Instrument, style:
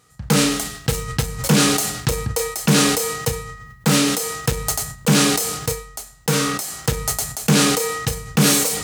drum kit, rock